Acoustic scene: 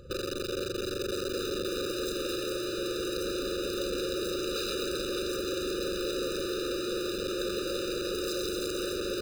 elevator